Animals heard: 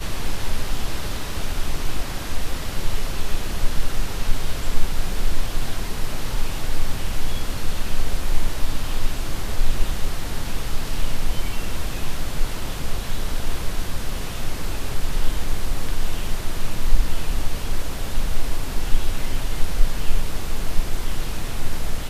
Hermit Thrush, Red-eyed Vireo